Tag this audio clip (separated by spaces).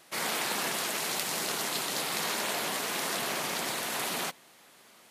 lightning rain nature thunderstorm weather thunder storm thunder-storm